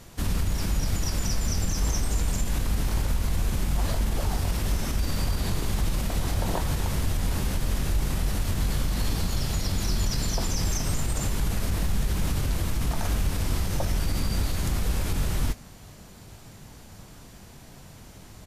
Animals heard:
Black-throated Green Warbler, Blackburnian Warbler, Ovenbird